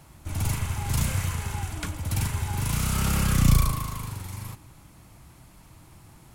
Yamaha YBR125 sound
Sound of motorcicle Yamaha YBR 125
Yamaha, motorcicle, YBR125